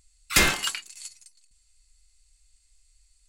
A metal trap being triggered sound to be used in fantasy games. Useful for all kinds of physical traps surprising victims.
epic, fantasy, game, gamedev, gamedeveloping, gaming, indiedev, indiegamedev, metal, sfx, trap, video-game, videogames